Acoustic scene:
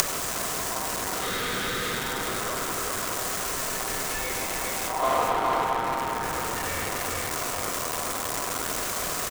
elevator